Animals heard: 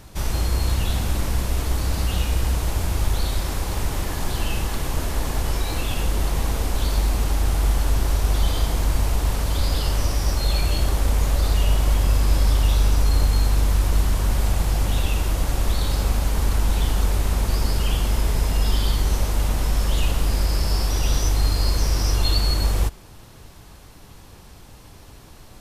Black-throated Green Warbler, Red-eyed Vireo